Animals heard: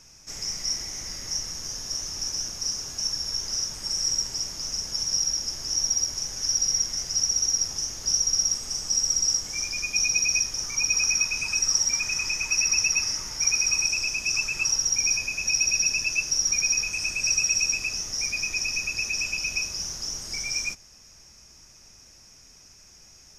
Black-faced Antthrush, Hauxwell's Thrush, Plumbeous Antbird, Thrush-like Wren